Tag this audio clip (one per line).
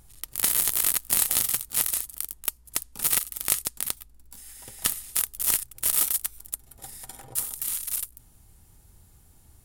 hiss
Water
heat
sizzle
steam